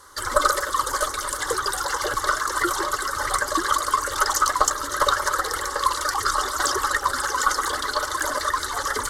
Puro lorisee ja solisee jäällä / Brook trickling in a frozen bed
Pieni puro, vesi lorisee ja solisee jäätyneessä uomassa, virtaa jään alle. Kultalan puro, jää. Sopii keväiseksi ääneksi.
Paikka/Place: Suomi / Finland / Inari
Aika/Date: 23.10.1976
Field-Recording, Finland, Ice, Luonto, Nature, Suomi, Tehosteet, Vesi, Water, Yle, Yleisradio